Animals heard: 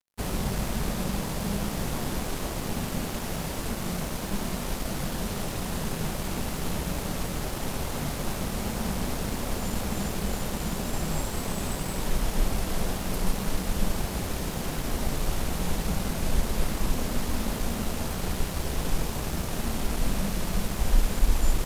Golden-crowned Kinglet